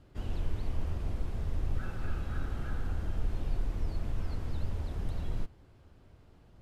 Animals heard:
American Crow, Hermit Thrush, Louisiana Waterthrush, Scarlet Tanager